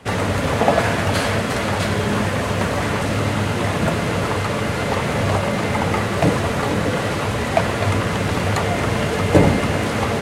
rain on wroclawska street 170718
17.07.2018: havy rain. Wroclawska street in the center of Poznan (Poland). No processing. Recorder zoom h4n.